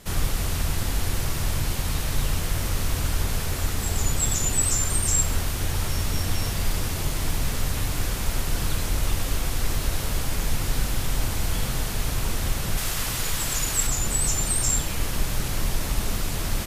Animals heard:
Black-throated Green Warbler, Blackburnian Warbler